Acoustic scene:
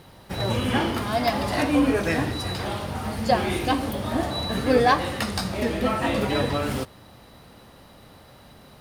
restaurant